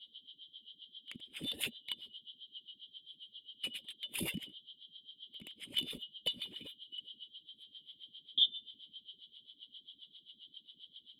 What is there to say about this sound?
Glass Jar!
Unscrewing and screwing on a lid to a mason jar. Recorded using an AKG Perception 120 in my home studio.